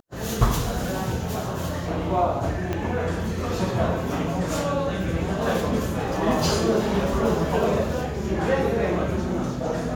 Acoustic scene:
crowded indoor